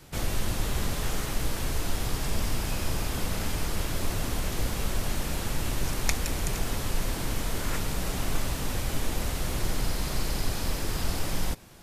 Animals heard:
Pine Warbler